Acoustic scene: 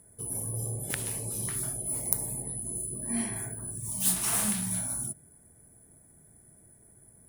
elevator